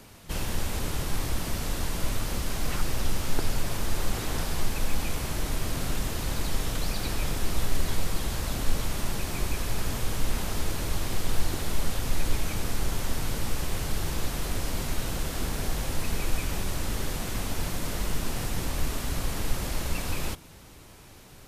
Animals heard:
American Robin, Common Yellowthroat, Ovenbird